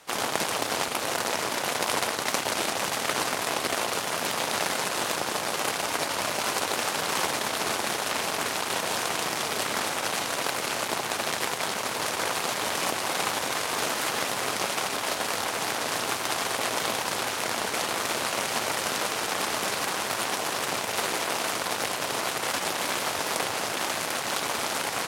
Trapped in the tent during some inclement weather. Lots of changes in rain intensity / drop size.
water, rain, weather, camping, storm